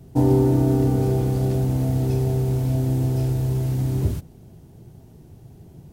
Piano Chord C
Some snippets played while ago on old grand piano
chord, piano